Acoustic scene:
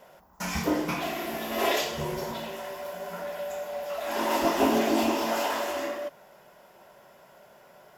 restroom